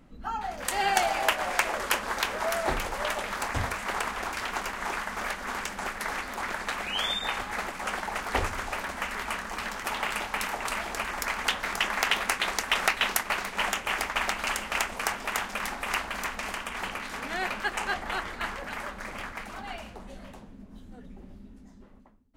A Spanish male dancer dances a long tour de force of of rapid unaccompanied changing rhythms with applause and calls of 'olé' at the end.